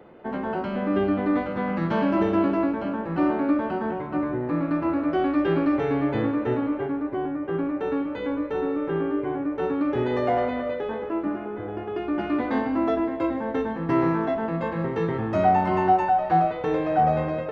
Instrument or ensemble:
solo piano